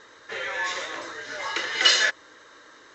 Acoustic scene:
crowded indoor